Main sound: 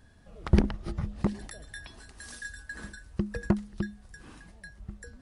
cow moo